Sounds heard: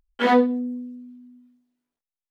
bowed string instrument, musical instrument, music